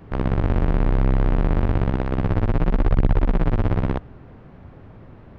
Something like PWM, but not really.